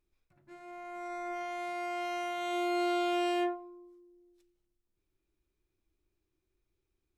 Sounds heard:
bowed string instrument, musical instrument, music